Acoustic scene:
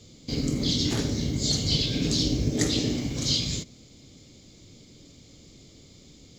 park